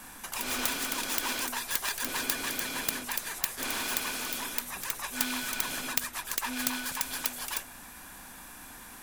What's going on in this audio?
Soundscape GWAEtoy randombyBjorn
First soundscape crafted and edited mixing sounds from Switzerland, Athens and Gent